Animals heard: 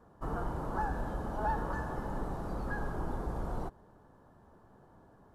Canada Goose